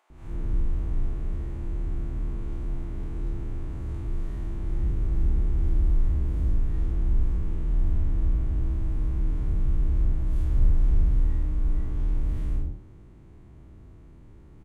school bus or coach truck int driving medium speed4
speed, or, truck, school, bus, driving, medium, int, coach